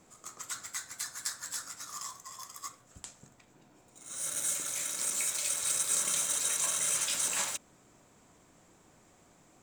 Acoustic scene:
restroom